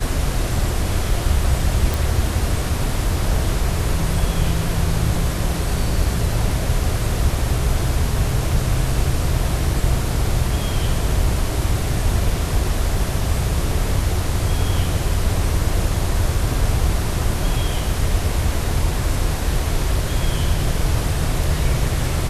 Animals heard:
Blue Jay